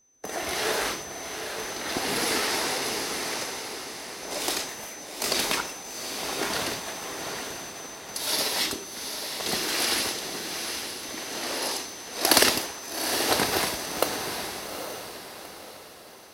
Curtains Heavy
Curtains being used.
open, heavy, house, curtains